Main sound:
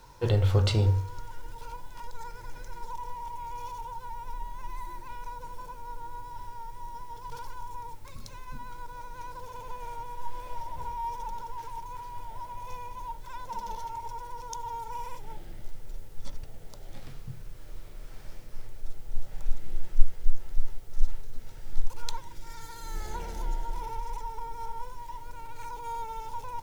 mosquito